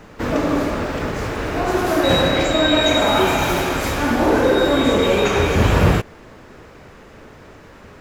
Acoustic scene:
subway station